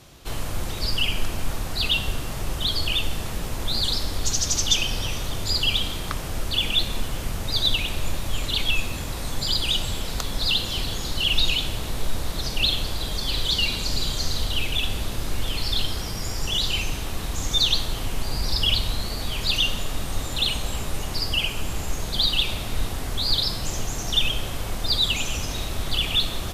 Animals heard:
Black-capped Chickadee, Black-throated Blue Warbler, Blackburnian Warbler, Eastern Wood pewee, Ovenbird, Red-eyed Vireo